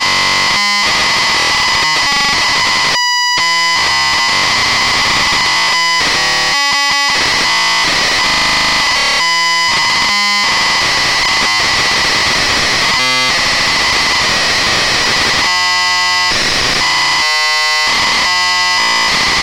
Modular Synth 8-bit Data Transfer Simulation
Simulation of Data Cassettes ,Dial-up ,Low bit data transfer with Modular synthesizer.
Created with VCV Rack.
Using Frankbuss Formula module.